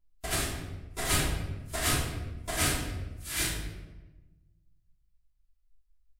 Walking in the sand.